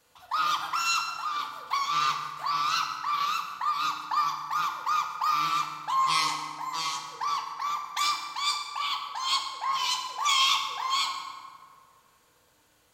FX Monkey 01
I made a screeching monkey noise and raised my voice an octave or two for a capuchin monkey screech - a frightening effect for our Halloween episode of Mission: Rejected!